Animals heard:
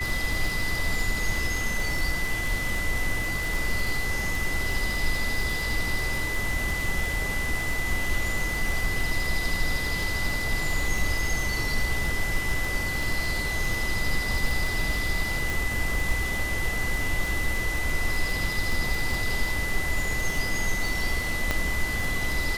Black-throated Blue Warbler, Brown Creeper, Dark-eyed Junco, Winter Wren